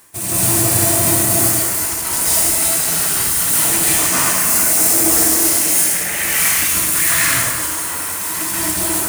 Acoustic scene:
kitchen